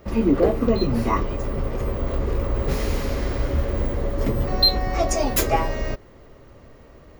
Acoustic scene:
bus